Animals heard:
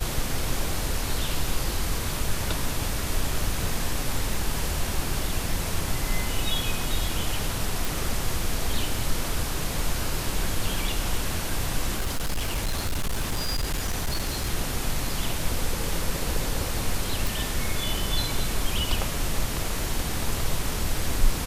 Hermit Thrush, Red-eyed Vireo